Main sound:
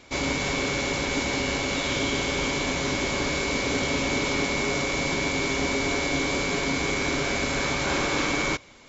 pump